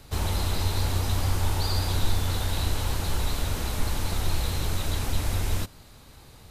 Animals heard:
Eastern Wood pewee, Unknown Mammal